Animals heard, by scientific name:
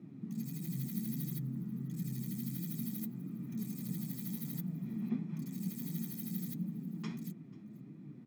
Parnassiana parnassica